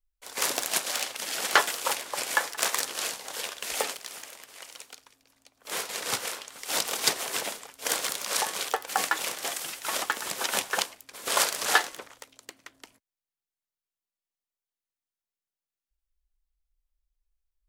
Trash sorting small
sorting through a trash can
clang, garbage, sorting, Trash, can, small